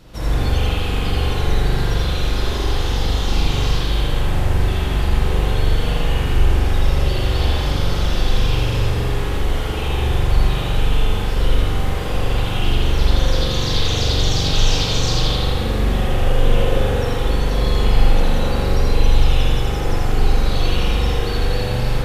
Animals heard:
Eastern Wood pewee, Indigo Bunting, Ovenbird, Red-eyed Vireo, Winter Wren